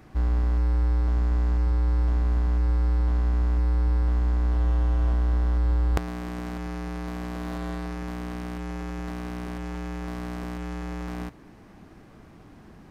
Phone transducer suction cup thing on various places on an alarm clock radio, speakers, desk lamp bulb housing, power plug, etc. Recordings taken while blinking, not blinking, changing radio station, flipping lamp on and off, etc.
magnetic, transducer, buzz, electro, hum, electricity